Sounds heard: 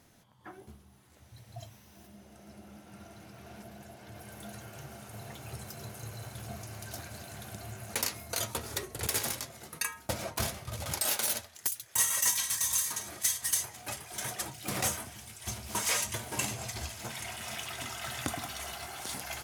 cutlery dishes, running water